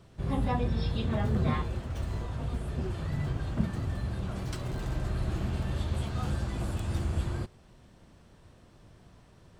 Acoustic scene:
bus